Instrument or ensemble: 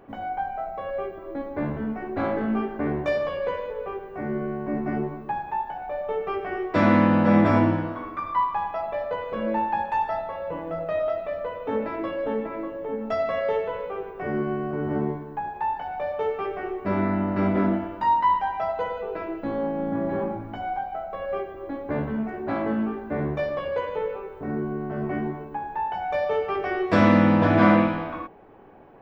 solo piano